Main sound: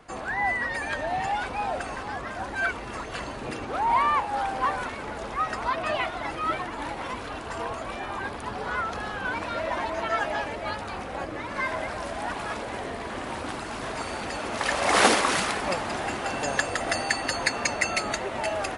singing